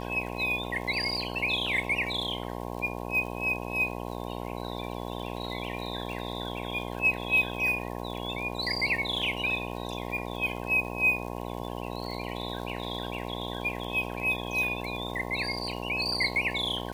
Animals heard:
Sulphur-breasted Bushshrike, White-browed Robin-Chat